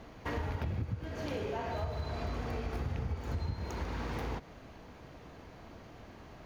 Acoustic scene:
subway station